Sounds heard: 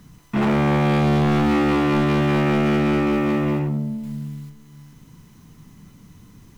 bowed string instrument, musical instrument, music